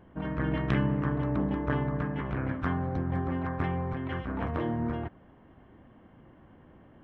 Happy Guitar
Some guitar stuff